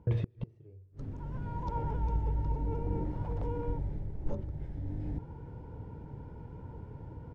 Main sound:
mosquito